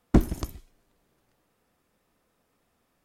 0014 Bag Punch
Recordings of the Alexander Wang luxury handbag called the Rocco. Bag punch
Alexander-Wang, Handbag, Hardware, Leather